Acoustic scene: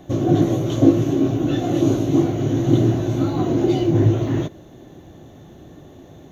subway